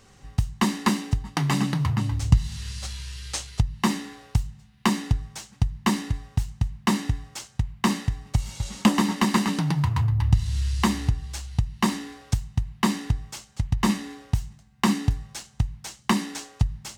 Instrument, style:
drum kit, rock